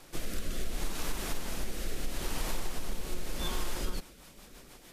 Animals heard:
Red-eyed Vireo, Yellow-rumped Warbler